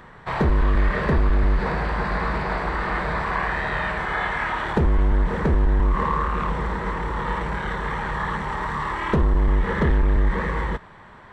Trapped in a ventilation system, a character is desperately trying to navigate the confusing tunnels while vicious aliens are hunting them down, until finally they are discovered and the chase is on! That's background story I made when creating this piece.
You can split the music at exactly 35 seconds to get the more tension-side of the music and the chase element of the music.
This was created using ACID Pro 7 relying on Sinnah VST plugin a fair bit, it's a great free plugin!